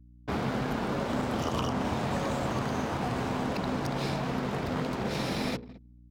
Please Excuse the sirens and me cursing about the sirens in the background
Recorded on a Zoom H4N Pro with a Rode NTG3
The best take I thought was the last one